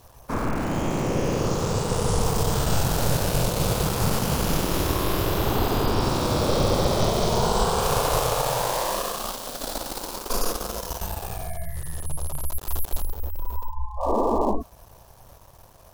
Warp Speed
noise, black-hole, scifi, space-ship, star-wars, space-travel, space, warp-drive